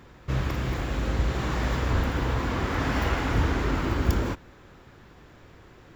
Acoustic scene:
street